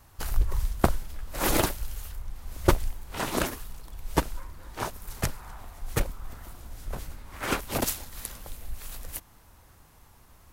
kicking and dragging my feet on a ground bank. distant cars and birds. recorded with a minidisc, stereo electret mic and portable preamp.
competition, drag, earth, kick